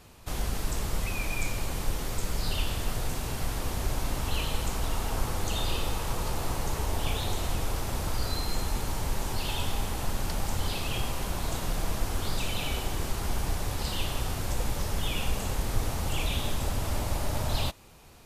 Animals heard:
Broad-winged Hawk, Red-eyed Vireo, Unknown